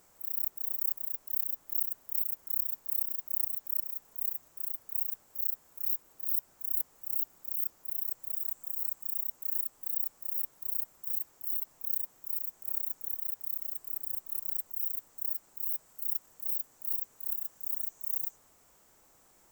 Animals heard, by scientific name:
Platycleis sabulosa